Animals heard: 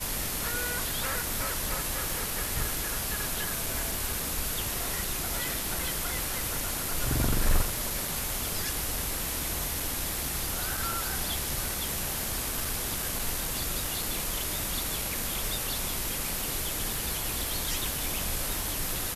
Erckel's Francolin, Hawaii Amakihi, House Finch